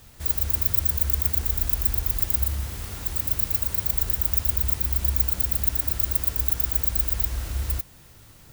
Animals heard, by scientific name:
Vichetia oblongicollis